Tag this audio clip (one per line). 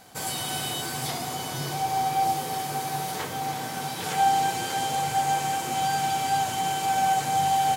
equipment
field-recording
machine
plumber